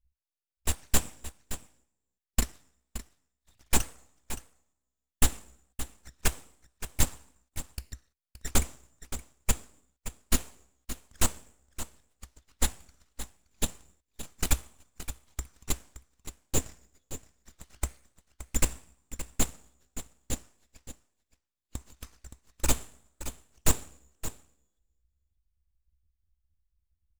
Short and sudden twisting of a glas opening against another one with a slightly smaller but fitting opening.
Possible use as fragments/sublayer in sounddesign.